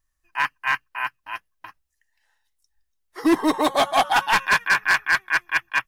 Evil laugh.
Thank you!